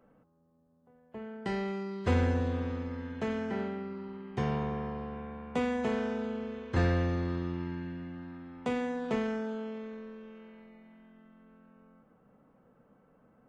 short piece of piano played in Garageband.